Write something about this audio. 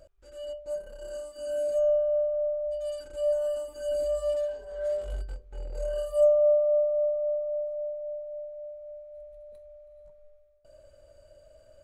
Corto Rugoso
flute, cling, clank, jangle, clink, violin, clang, wine, tinkle